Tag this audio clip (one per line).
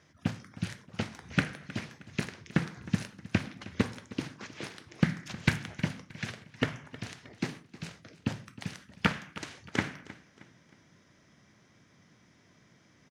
walking
walk
stomp
indoors
boots
shoes
carpet
floor
foley
running
footsteps
steps
run